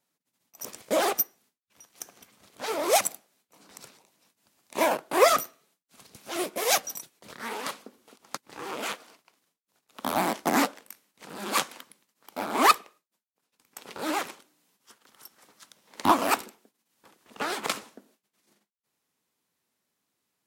Zipping and unzipping various zipper lengths on a nylon backpack at various speeds and intensities.
unzip, short, bag, nylon, long, zipper, messenger, backpack, zip